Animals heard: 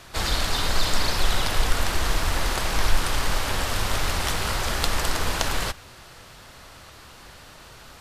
Ovenbird